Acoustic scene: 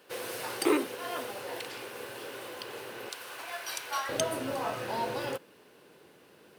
restaurant